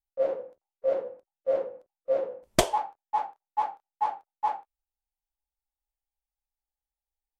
STECZYCKI Ronan 2016 2017 human breath
I generated a default track and took a single note from it. I then erased the rest, and repeated what was left ten times. I put an equal lenght of silence between each of them, and amplified the first four notes. I recorded myself claping my hand and inserted it after the fourth one, and then amplified and accelerate the tempo of the six notes that where left. I tried to make it sounds like a man’s breathing before and during an effort.
Typologie : V’’
Masse: groupe tonique
Timbre harmonique: sec
Grain: résonance et itération
Allure: vibrante
Dynamique: abrupte
Profil mélodique: serpentine
breath, human